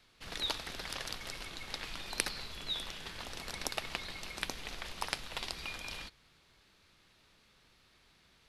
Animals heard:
Apapane, Iiwi, Warbling White-eye